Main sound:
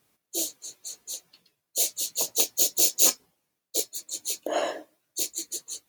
sniff